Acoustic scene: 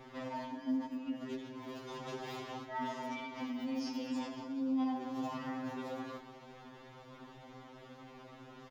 crowded indoor